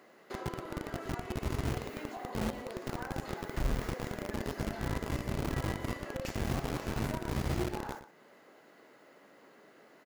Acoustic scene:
cafe